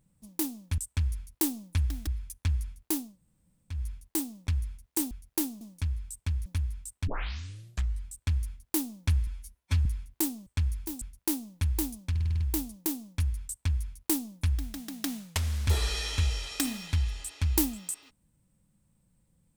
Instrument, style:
drum kit, latin